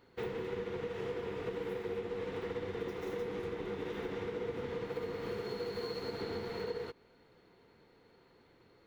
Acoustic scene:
subway